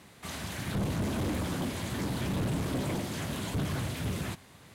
light rain & thunder.
Recorded from the inside of house. Water dropping down